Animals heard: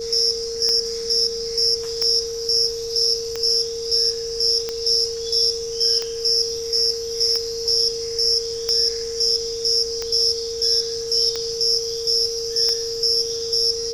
Black-faced Antthrush, Dusky-throated Antshrike, Gray Antbird, Ringed Antpipit, Thrush-like Wren